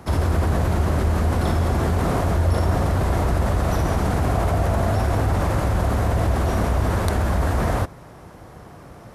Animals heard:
Hairy Woodpecker